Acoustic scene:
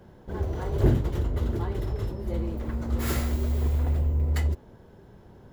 bus